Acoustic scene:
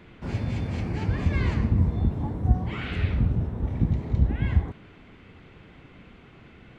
residential area